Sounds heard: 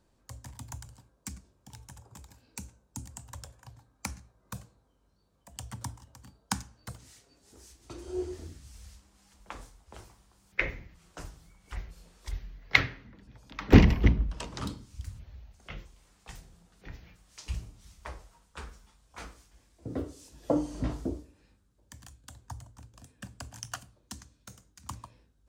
footsteps, keyboard typing, window open close